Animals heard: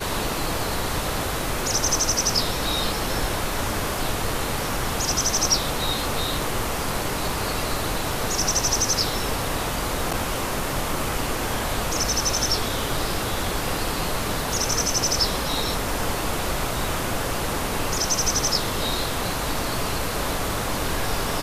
Mountain Chickadee, Yellow-rumped Warbler